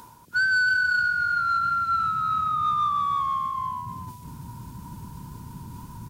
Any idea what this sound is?
A short high whistle